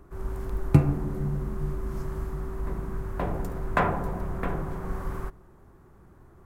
blows on metal
field notes, sounds of metal crashes